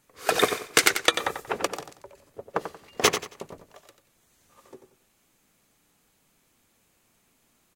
Mechanic Sodaclub Pinguin
Mechanik/mechanical Sodaclub Pinguin close recorded
open, Mechanik, nearfield, Pinguin, close, recorded, Sodaclub, mechanical